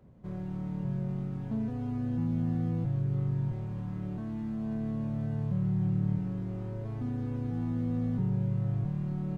After some work with synths, it turned out to be such a relaxing melody.